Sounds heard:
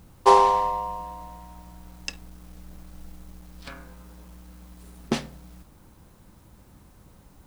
snare drum, drum, percussion, musical instrument, music